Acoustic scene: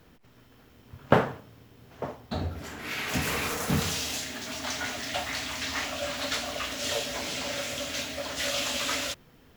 restroom